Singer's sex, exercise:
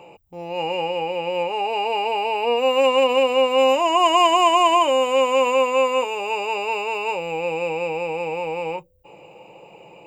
male, arpeggios